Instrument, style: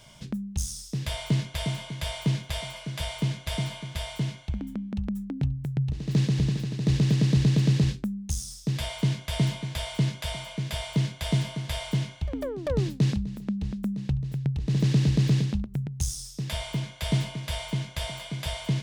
drum kit, afrocuban